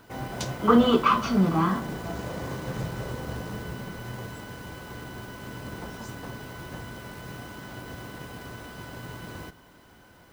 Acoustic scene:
elevator